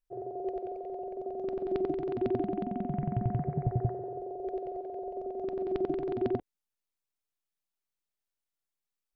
a possible other warning or telephone
alien, outerspace, sf, space-ships